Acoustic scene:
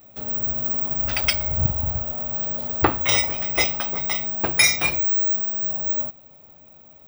kitchen